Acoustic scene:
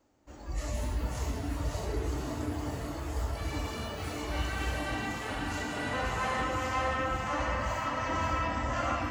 subway station